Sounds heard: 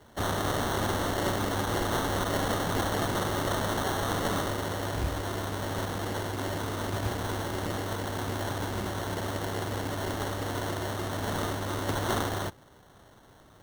microwave, running water, toilet flushing